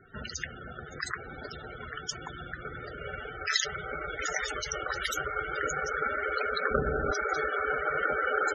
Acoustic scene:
kitchen